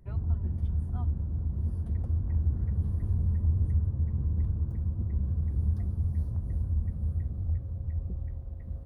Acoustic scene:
car